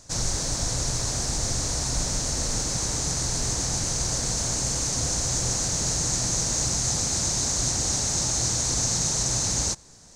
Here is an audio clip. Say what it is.
An evening on the IU campus. The ever present A/C's are running behind the sound of insects in the trees. Recorded with my Sony MZ-N707 MD and Sony ECM-MS907 Mic.